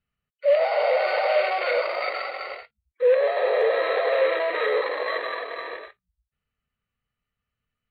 Angry Dinosaur
Made with sounds from various farm animals and jungle animals. There's also a car noise. I think it turned out really well!
dragon, roar, prehistoric, screech, scream, dino, horror, animal, creepy, monster, beast, terror, dinosaur, scary, creature